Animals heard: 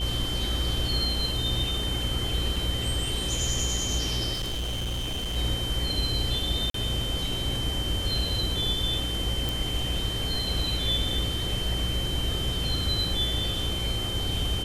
Black-capped Chickadee